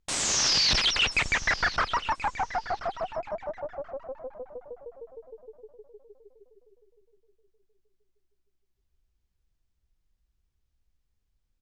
nord glitch 012
A noisy sound created with FM feedback using a Nord Modular synth. It is quite loud. Be nice to your ears.
fade, nord, noise